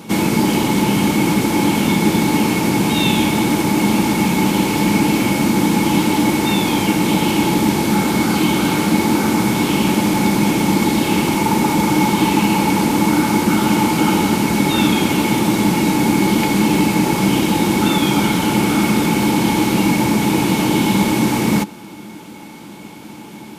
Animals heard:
American Crow, Blue Jay, Red-eyed Vireo